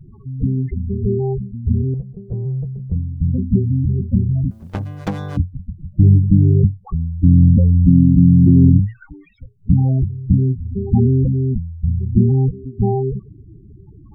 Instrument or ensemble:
acoustic guitar